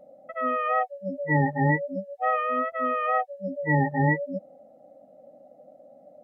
circus freak
This started out as a squeak from a cupboard door and with help from Iris it because this broken down calliope loop from a killer circus.